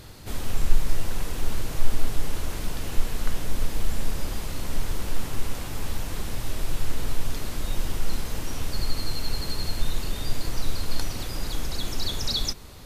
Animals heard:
Ovenbird, Winter Wren